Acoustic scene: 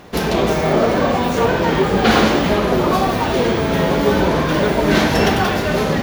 cafe